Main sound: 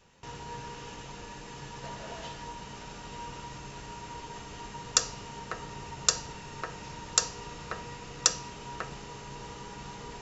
valve